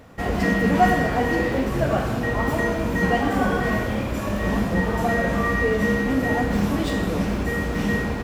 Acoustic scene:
cafe